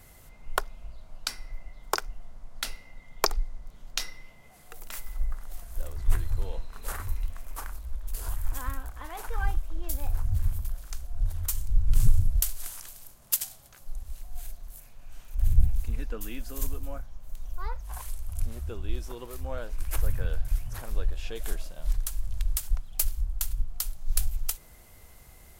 stan backyard banging
my son banging on various things in the backyard
strike, ting, tink, clank, metallic, impact, bang, bonk, ping, hit, metal, percussion, clang, thud